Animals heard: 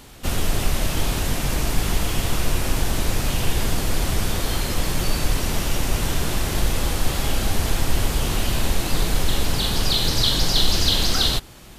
American Crow, Ovenbird, Winter Wren